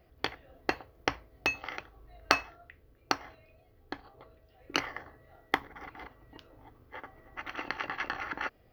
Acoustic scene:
kitchen